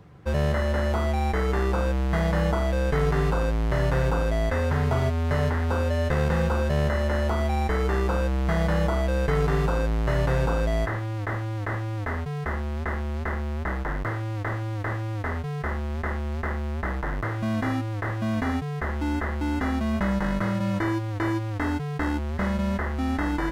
In game
You can use this loop for any of your needs. Enjoy. Created in JummBox/BeepBox.
atari, music, melody, electronic, arcade, retro, sample, 8bit, gameboy, chiptune, electro, loop, video-game, soundtrack, game, 8-bit, background